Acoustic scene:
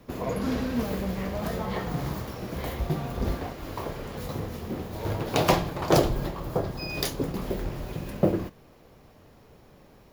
elevator